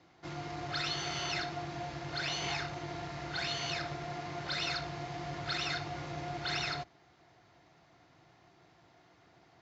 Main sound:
slide rail